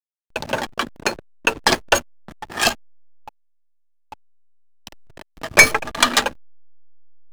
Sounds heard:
dishes and pots and pans, domestic sounds and home sounds